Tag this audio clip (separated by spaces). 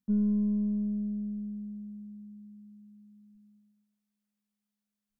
chimes celesta keyboard bell